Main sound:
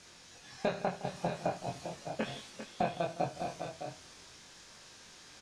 laughter